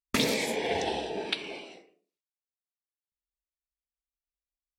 Shadow Spell Dark Magic
dark, evil, magic, magical, magician, rpg, shadow, skill, spell, witch, wizard